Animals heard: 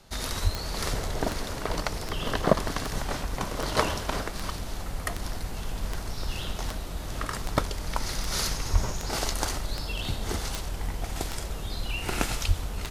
Eastern Wood pewee, Red-eyed Vireo